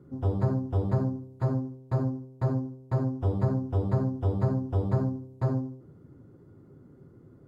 A simple sound with a funny sneaky mood
Sneak, sountrack, bass